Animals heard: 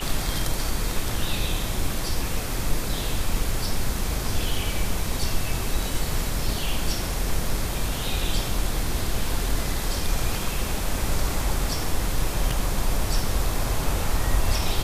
Hermit Thrush, Red-eyed Vireo